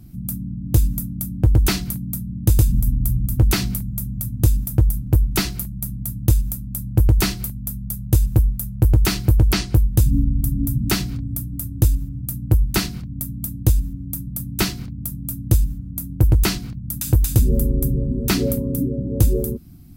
Hip Hop beat Chill , calm, music
beat, calm, chill, hip, hop, music